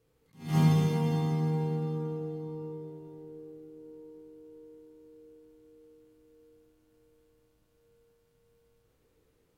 yamah Cm7
Yamaha acoustic guitar strummed with metal pick into B1.
chord, c, amaha, guitar, minor, acoustic, 7th